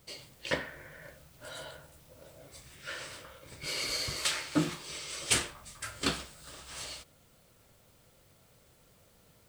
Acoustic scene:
restroom